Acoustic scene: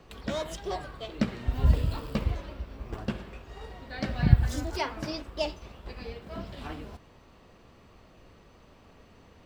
park